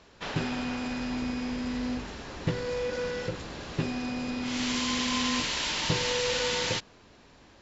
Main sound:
slide rail